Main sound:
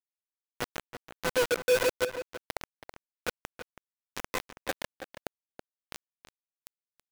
mosquito